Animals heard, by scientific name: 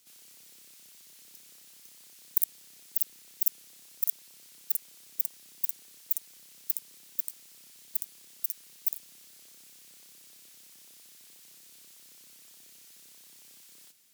Thyreonotus corsicus